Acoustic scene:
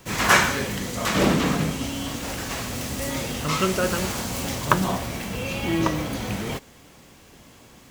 restaurant